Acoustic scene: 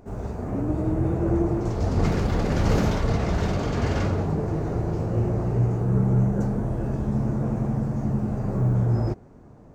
bus